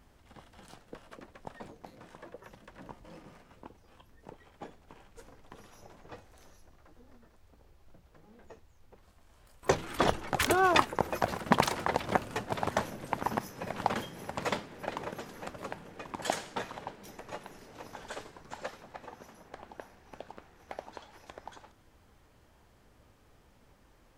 SE HORSE & wagon coming forward from far - stops - slow start - dynamic start
carriage, horse, wagon